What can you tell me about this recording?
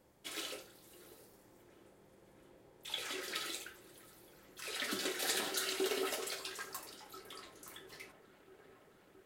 Dumped some old homemade soup out and decided, hey, this is a good chance to make a sound file :)
Great for someone being sick [out of either end]; simply add your own grunts and groans or whatever...